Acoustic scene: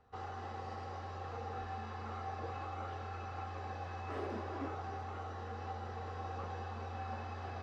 restroom